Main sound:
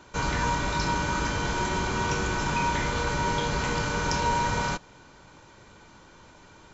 pump